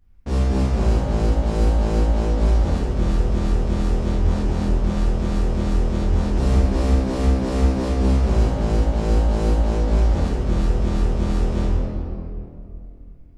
Power Bass Electro House Synth (SAW+SQUARE)
Electro bass hook progression. Use this as a basis for an electro house track. Add a kick, snare, loop, house leads, fx, whatever you want.
saw, dance, progression, bpm, square, electronic, progressive, synth, house, bass, movement, 128, electro